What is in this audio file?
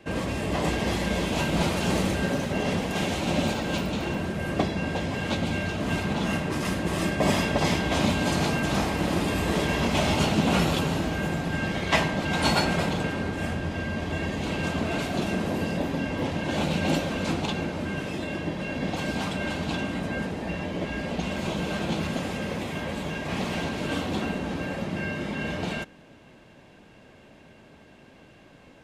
Railroad Crossing and Freight Train Passes
Cars and a motorcycle cross track just before the crossbuck begins to clang and a freight train rumbles past for about 5 minutes.
rail, car, traffic, train, crossbuck, freight, motorcycle, clang, railroad, tracks, field-recording